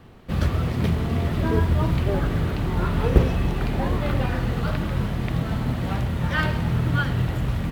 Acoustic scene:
residential area